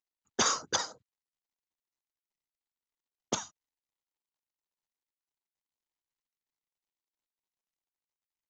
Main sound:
cough